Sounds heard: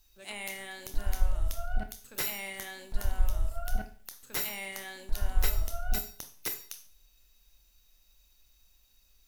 scissors, human voice, domestic sounds and home sounds